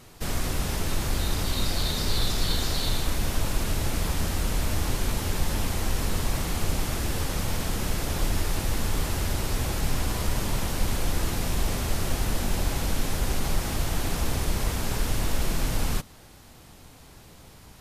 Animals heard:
Ovenbird